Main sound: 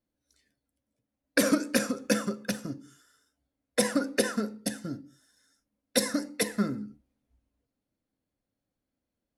cough